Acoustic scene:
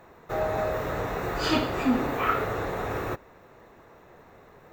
elevator